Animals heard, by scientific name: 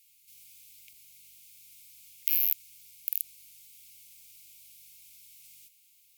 Isophya tosevski